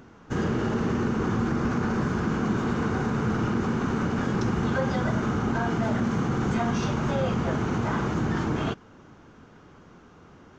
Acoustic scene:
subway